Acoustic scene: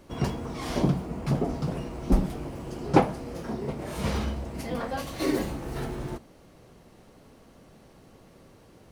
cafe